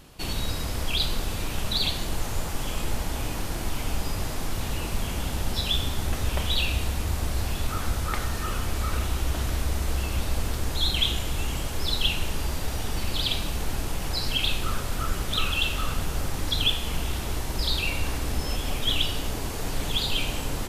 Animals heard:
American Crow, Hermit Thrush, Red-eyed Vireo